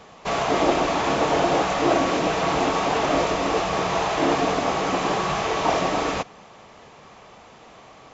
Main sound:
pump